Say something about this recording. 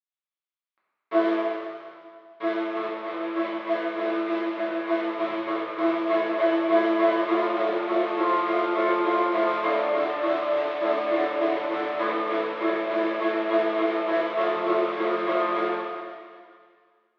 Dramyin Drive
The Dramyin is a classical Tibetan Instrument. This is small Dramyin Sequence written by me.
Classical, Acoustic, Dramyin